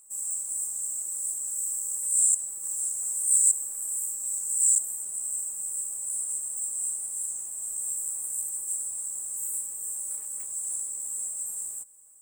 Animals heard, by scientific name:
Odontura aspericauda